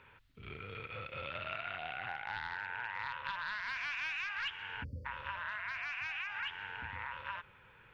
Grudge Movie Croak Sound Interpretation
The sound was created using my own voice drawing in air while croaking.
It was recorded using Mixcraft 6 and a Samson Q1U microphone. The only effects used were a delay set to long repeat, a touch of reverb while mixing and some compression while recording. But the sound is my voice, in fact all the sounds I upload here are self made. :o)